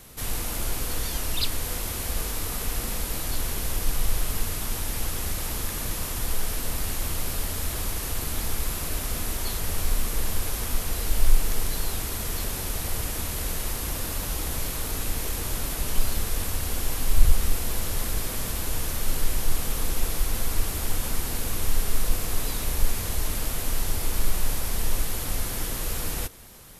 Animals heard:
Hawaii Amakihi, House Finch